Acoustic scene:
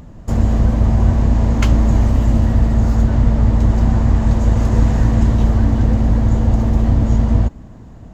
bus